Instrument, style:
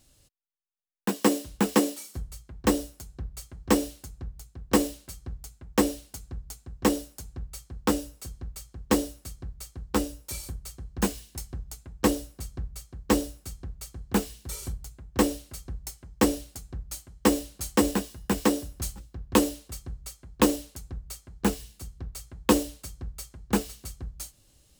drum kit, rock